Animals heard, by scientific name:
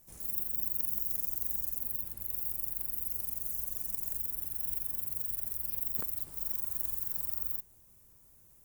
Chorthippus biguttulus